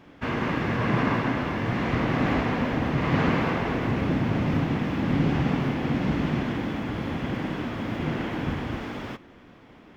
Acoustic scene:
subway station